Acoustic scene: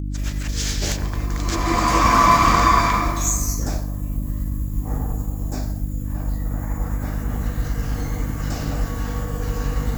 elevator